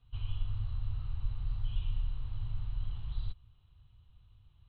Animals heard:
Red-eyed Vireo